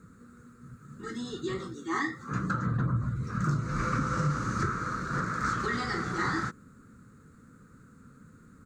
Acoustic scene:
elevator